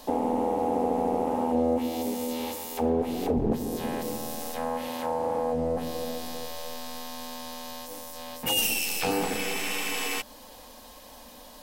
A painful visit to the virtual dentist complete with sound of the dentist's drill and some groaning. Part of my Hazardous Material sample pack - a dumping ground for the odd and often horrible.
drill, electronic, pain, processed, environmental-sounds-research, electro, dark, dentist, synth, noise